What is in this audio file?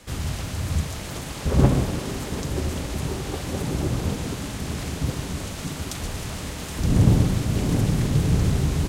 Thunder Storm Nonstop Thunder
A very energetic thunderstorm recorded outside. The thunder is almost nonstop.
2 Primo EM172 Mic Capsules -> Zoom H1 Recorder